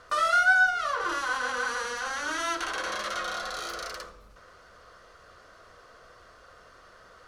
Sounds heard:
squeak